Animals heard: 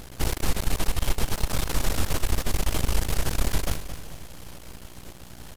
Hermit Thrush